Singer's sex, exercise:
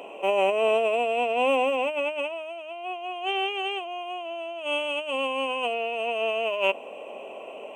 male, scales